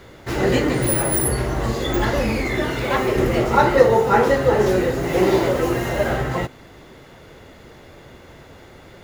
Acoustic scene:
cafe